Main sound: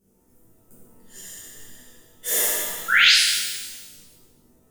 sigh